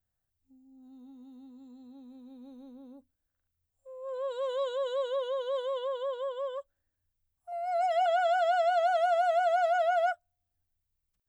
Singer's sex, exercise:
female, long tones